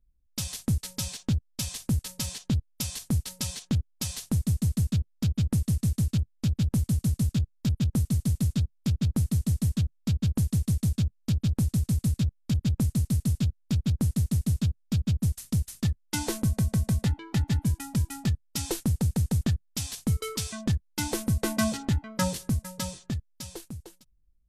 new short mixbeat recorded from rise track, oryginal beat links below:
loop, 100-bpm